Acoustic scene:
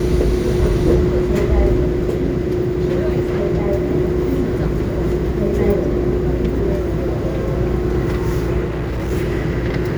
subway